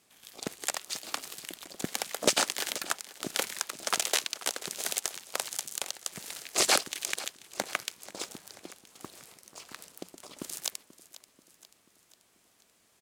Walking on thin ice
Walking gingerly over thin ice (on big puddle) on hiking trail in LaPine State Park/Oregon. Recorded on Sony NEX-7 mirrorless camera/Feb. 26, 2020.
cracking, crackling, footsteps, ice, winter